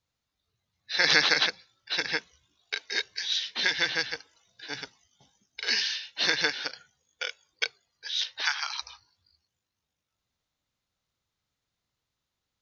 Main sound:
laughter